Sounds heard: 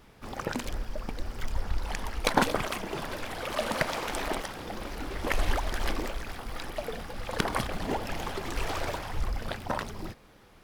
waves and surf, ocean, water